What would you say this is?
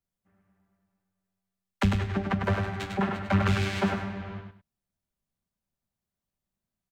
Effect Drum
effects, drum, cool